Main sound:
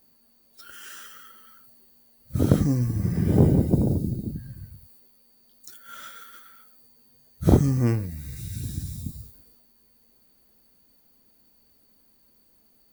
sigh